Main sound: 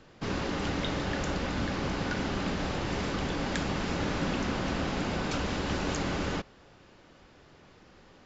pump